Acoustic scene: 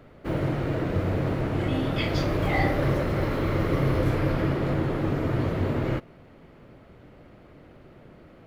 elevator